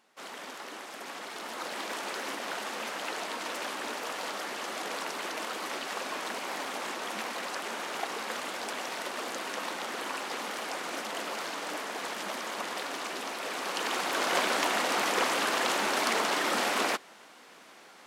Creek in Glacier Park, Montana, USA
nature, field-recording, water